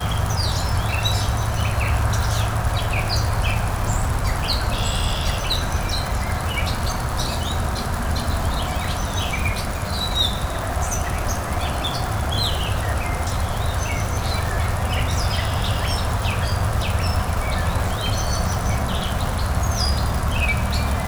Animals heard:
Gray Catbird, Red-winged Blackbird